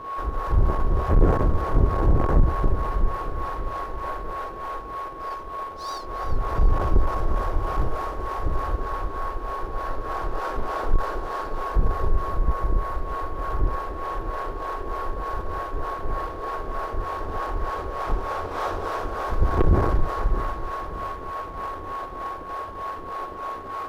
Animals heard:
Hawaii Amakihi